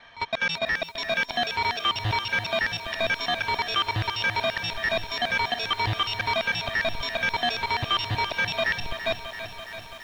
techno 1 gated 120bpm
The developers gave no explanation to its users and continued to sell the non-working app and make other apps as well. These are the sounds I recorded before it was inoperable and the source patches seem to be lost forever.
beep, beeps, metalic, techno